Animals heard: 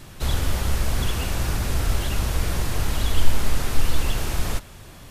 Red-eyed Vireo